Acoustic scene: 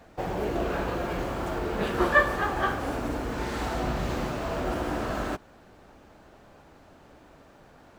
crowded indoor